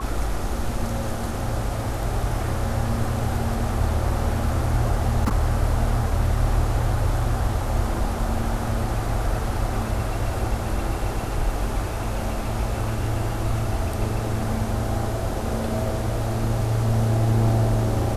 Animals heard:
Northern Flicker